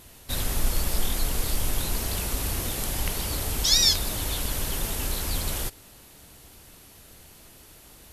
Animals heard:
Eurasian Skylark, Hawaii Amakihi